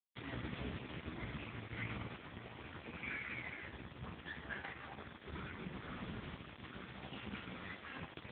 Playground Planten un Blomen
Planten un Blomen is a park with a size of 47 ha directly in the center of Hamburg. The name is low german and means plants and flowers. This track was recorded near a playground, were the kids were playing with some water. Soundman OKM and DR2 recorder.
binaural, field-recording, kids, playground